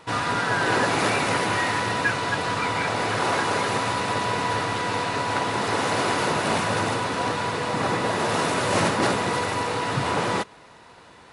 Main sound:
ship or boat